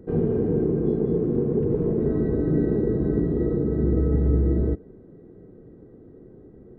Dark Ambient 023
ambience, ambient, atmo, background, background-sound, evil, experimental, film, horror, oscuro, ruido, soundscape, tenebroso, terror, white-noise